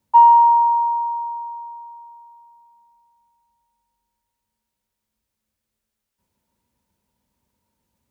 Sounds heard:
mallet percussion, percussion, musical instrument, music